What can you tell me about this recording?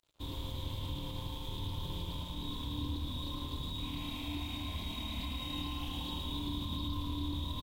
Fubraculator: Another machine used to make transportation pods for the SynGlybits!